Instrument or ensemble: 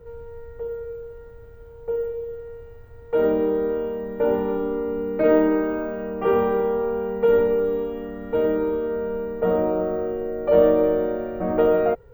solo piano